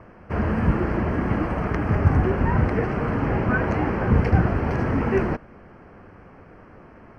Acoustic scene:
street